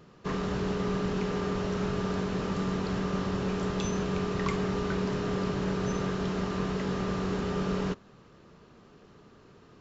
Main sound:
pump